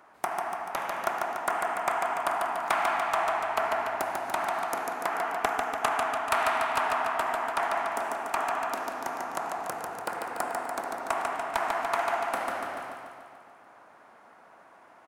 Sounds recorded at Colégio João Paulo II school, Braga, Portugal.